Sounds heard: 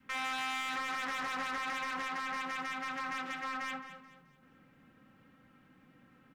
trumpet, brass instrument, musical instrument, music